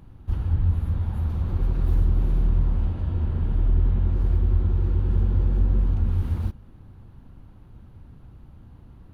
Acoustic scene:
car